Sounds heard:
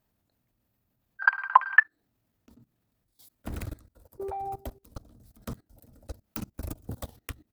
keyboard typing, phone ringing